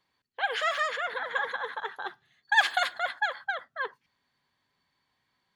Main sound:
laughter